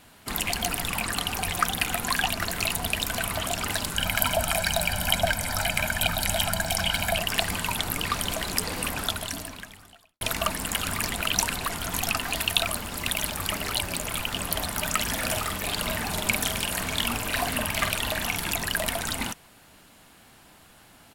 0380 Water flow quiet
Water flow quietly at Changdeokgung Palace, Secret Garden.
20120721
field-recording, korea, seoul, water